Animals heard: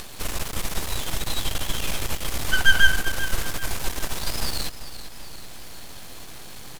Blue Jay, Eastern Wood pewee, Veery